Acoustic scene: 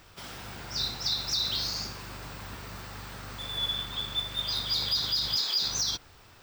park